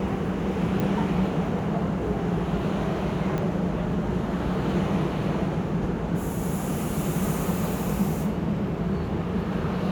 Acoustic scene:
subway station